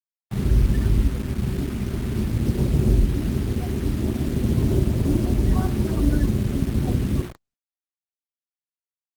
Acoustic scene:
car